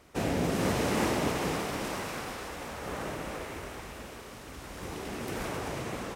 Felixstowe beach waves close shotgun 3min stereo reverb
A longer recording of waves breaking on Felixstowe Beach in Suffolk, England. Recorded using a mono shotgun mic, external pre-amp and Zoom H4. Recorded close to the water to try and capture the spray from the waves. Wind shield was used but a little bit of wind exists on the recording with a HPF used to minimise rumble. A little bit of stereo reverb has been added to give a bit of width to the mono recording.
Beach, England, Felixstowe, Field-Recording, nature, north-sea, Ocean, Sea, spray, Stereo, Suffolk, Summer, Water, Waves, wind